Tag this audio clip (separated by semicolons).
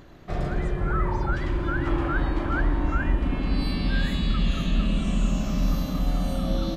birds; atmospheric; ambient; abstract; ambience; atmosphere; electronic; soundscape; piano-string; waterphone